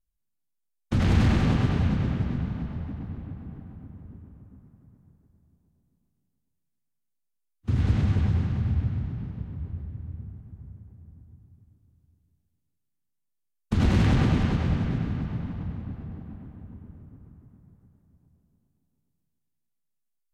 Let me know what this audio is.
Ominous Thumps Amplified
Boomy sound with lots of reverb, some delay, and slight panning.
boom, echo, ominous, reverb, thump